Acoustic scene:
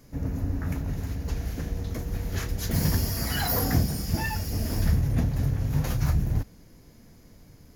bus